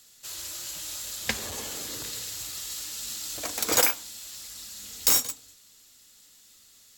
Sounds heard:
cutlery dishes, running water, wardrobe drawer open close